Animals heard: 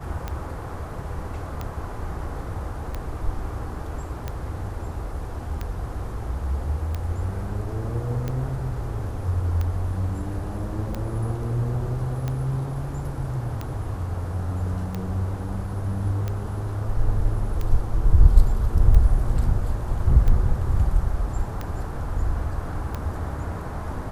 unidentified bird